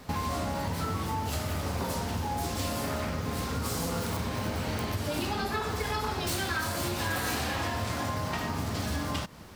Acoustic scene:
cafe